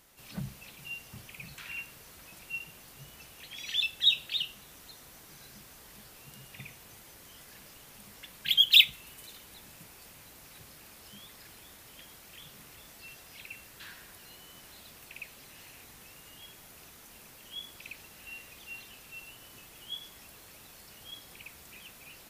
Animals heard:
Common Bulbul, White-browed Robin-Chat